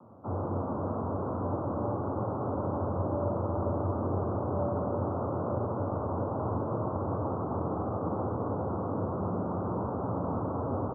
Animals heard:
Ovenbird, Red-eyed Vireo